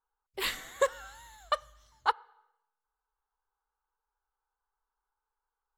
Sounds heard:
laughter, human voice